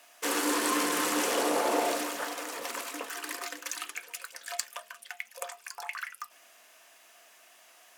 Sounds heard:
toilet flush, domestic sounds and home sounds